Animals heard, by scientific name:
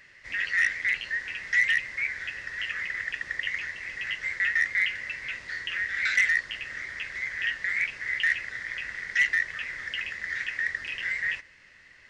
Boana bischoffi, Boana leptolineata, Sphaenorhynchus surdus